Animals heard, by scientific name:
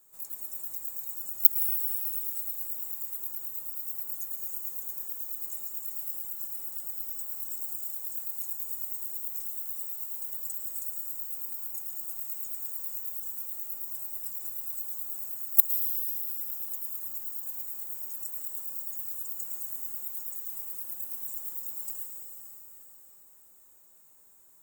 Decticus verrucivorus